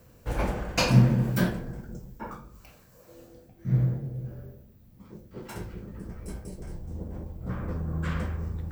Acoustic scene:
elevator